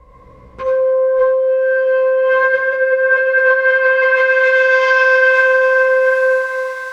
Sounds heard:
wind instrument and woodwind instrument, musical instrument, music